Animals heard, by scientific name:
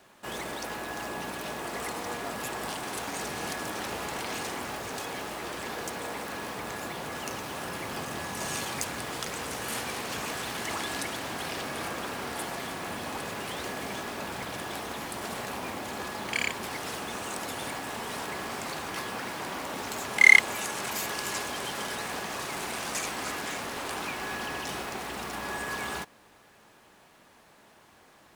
Gryllotalpa africana